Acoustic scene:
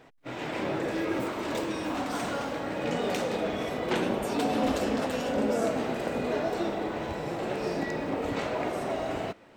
crowded indoor